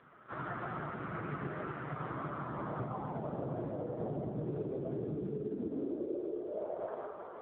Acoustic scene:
subway